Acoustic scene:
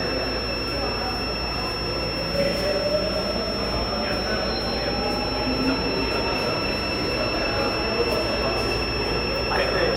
subway station